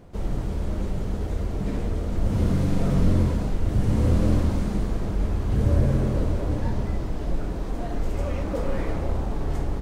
indoors empty bar noisy ambient 2
ambient, bar, empty, indoors, noisy